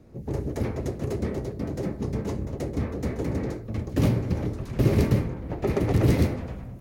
Banging-Slamming Metal Cupboard
Recorded both ON top of cupboard and inside. Sounds similar to a metal door / wall too on some of the hits.
bang, banging, creepy, cupboard, desk, heres, hit, johnny, metal, slam, table